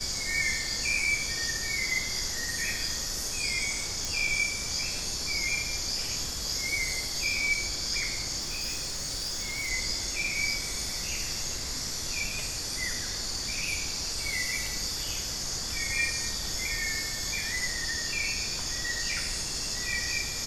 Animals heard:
Ash-throated Gnateater, Buff-throated Woodcreeper, Hauxwell's Thrush, Little Tinamou, unidentified bird